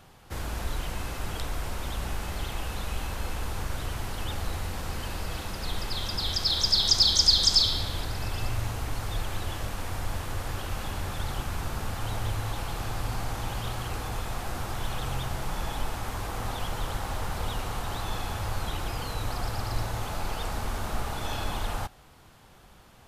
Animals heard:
Black-throated Blue Warbler, Blue Jay, Ovenbird, Red-breasted Nuthatch, Red-eyed Vireo